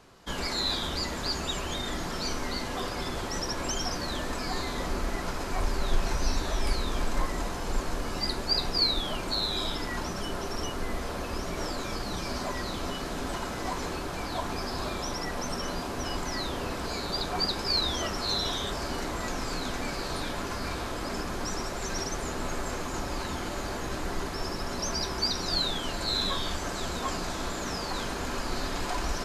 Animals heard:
Great Kiskadee, Rufous-collared Sparrow, Yellow-backed Oriole